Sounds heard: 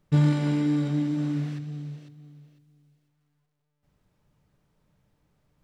singing, human voice